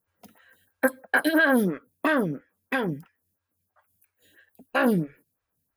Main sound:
throat clearing